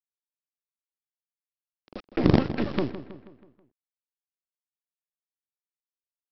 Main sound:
cough